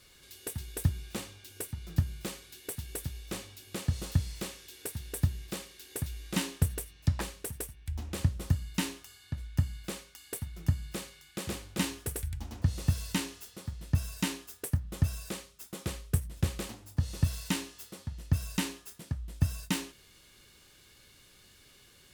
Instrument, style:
drum kit, jazz